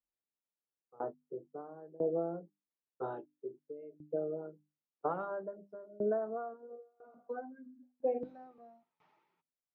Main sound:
sigh